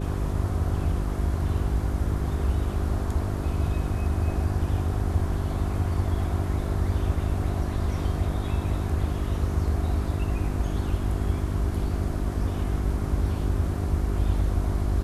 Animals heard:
Northern Cardinal, Red-eyed Vireo, Tufted Titmouse, unidentified bird